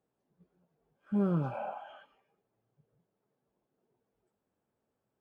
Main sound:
sigh